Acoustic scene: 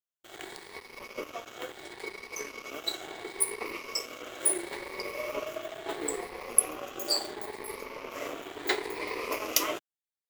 subway